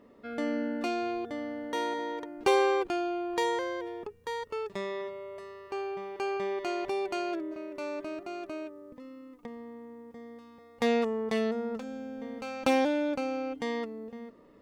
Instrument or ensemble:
acoustic guitar